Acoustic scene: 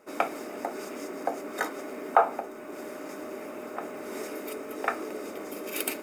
kitchen